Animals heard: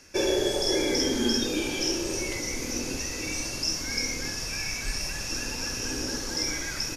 Amazonian Grosbeak, Hauxwell's Thrush, Plain-winged Antshrike